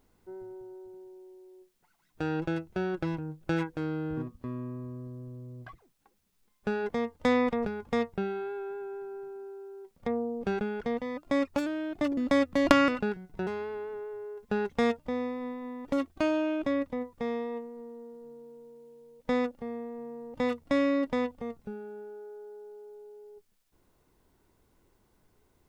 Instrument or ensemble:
acoustic guitar